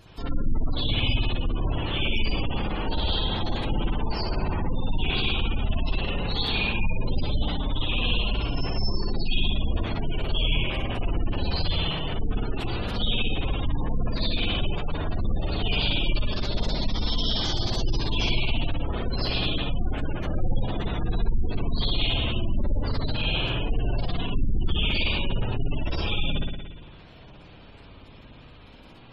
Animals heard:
Black-throated Blue Warbler, Black-throated Green Warbler, Ovenbird, Red-eyed Vireo